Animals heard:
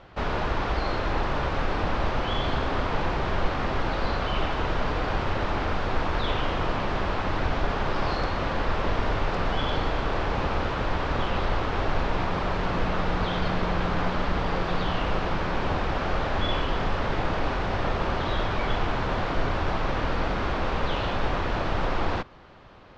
Blue-headed Vireo